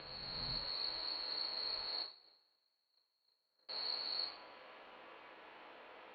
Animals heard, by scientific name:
Gryllus campestris